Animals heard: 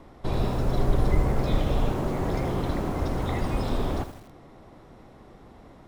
Red-winged Blackbird